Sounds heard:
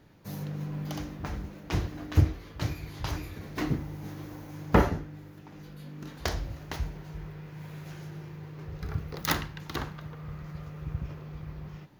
microwave, window open close